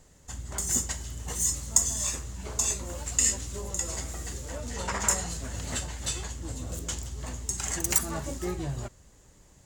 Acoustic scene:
restaurant